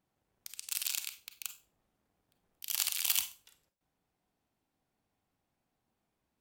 Spaghetti being snapped FOODIngr
Dry spaghetti being snapped.
bone, crack, food, FOODIngr, ingredients, OWI, snap, Spaghtetti, stick